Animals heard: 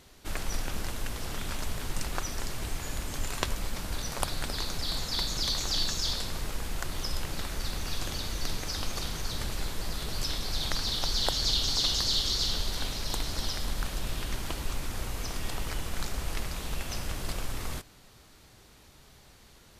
Blackburnian Warbler, Eastern Chipmunk, Ovenbird, Red-eyed Vireo, Wood Thrush